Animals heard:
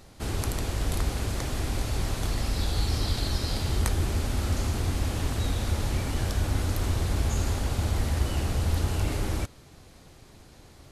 Common Yellowthroat